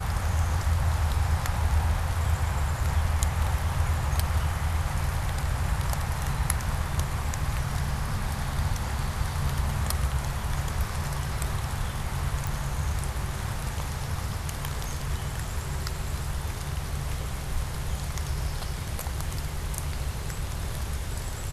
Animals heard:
American Goldfinch, Black-capped Chickadee